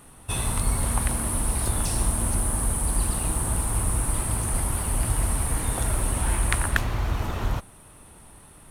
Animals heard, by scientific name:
Okanagana rimosa